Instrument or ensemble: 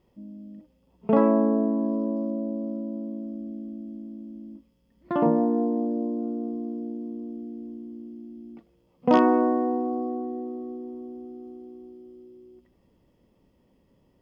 electric guitar